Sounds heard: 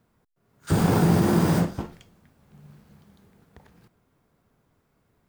fire